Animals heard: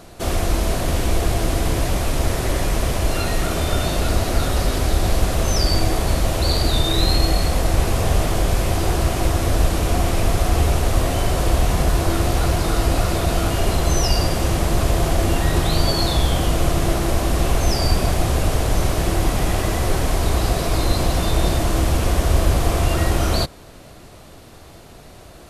American Crow, Eastern Wood-Pewee, Red-winged Blackbird